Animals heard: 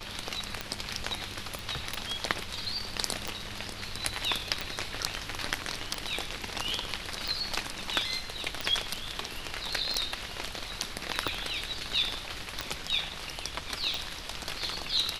Hawaii Akepa, Hawaii Amakihi, Iiwi